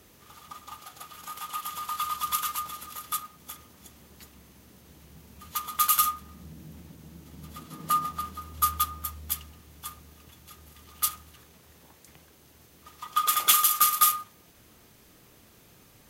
playing-the-heater2
Recorded in a hotel's bathroom - heater with bars is really great instrument.
heater, bathroom